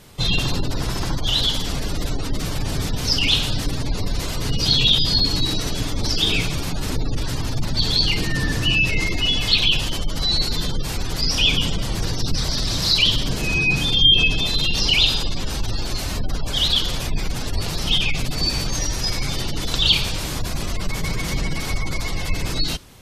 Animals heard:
Chestnut-sided Warbler, Hermit Thrush, Pileated Woodpecker, Red-eyed Vireo